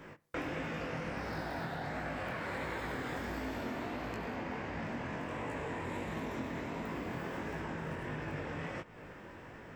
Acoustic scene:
street